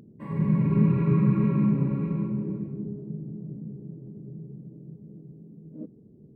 Forlorn Revelations
Sad, melodic ambient track.
sad, sci-fi, melodic